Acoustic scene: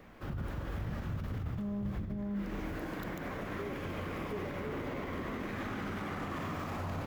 residential area